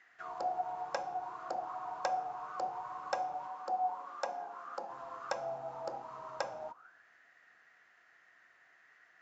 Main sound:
valve